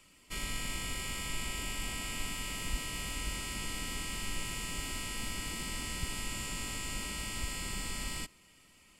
Street light noise
Street light with sodium-vapor lamp produces noise with freuqency of 50 Hz.